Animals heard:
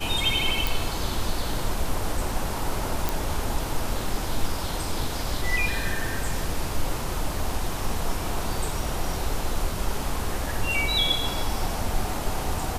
Ovenbird, Wood Thrush